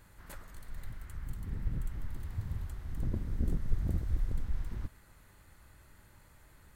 bike ride
This is a shorter clip of a binaural recording I did under another bridge in south Austin (geotagged). The total distance ridden in the clip is about two hundred yards. It was pretty windy at around 10MPH and a hot day (98 or so). This is on a little dirt path along a frontage road of a highway.
recording chain: SP-TFB-2-->iriver h120 gain at 24dB